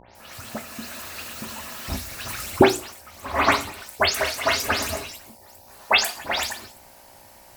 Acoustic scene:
kitchen